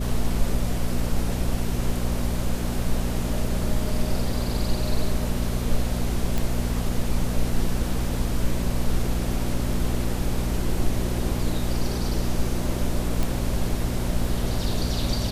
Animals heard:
Black-throated Blue Warbler, Ovenbird, Pine Warbler